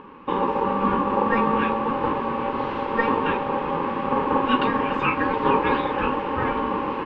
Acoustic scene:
subway